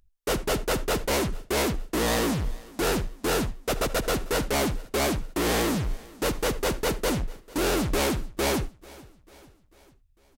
Scream Wobble
small wobble-loop. rate or tell ur opinion! i appreciate it!
120bpm, bass, dirty, dubstep, gritty, loop, scream, skrillex, synth, synthesizer, wobble